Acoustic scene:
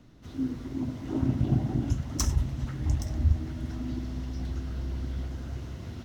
bus